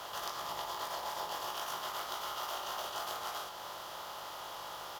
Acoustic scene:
restroom